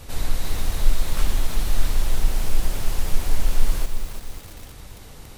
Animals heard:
Song Sparrow